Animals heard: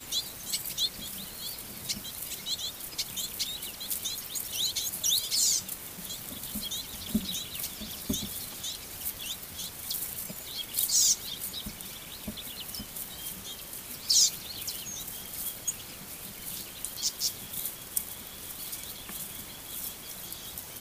Red-billed Firefinch, Tawny-flanked Prinia